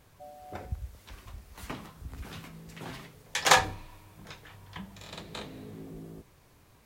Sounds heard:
bell ringing, door open close, footsteps